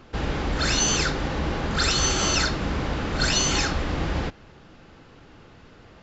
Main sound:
slide rail